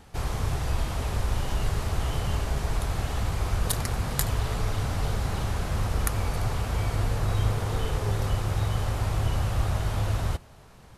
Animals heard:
American Robin, Gray Catbird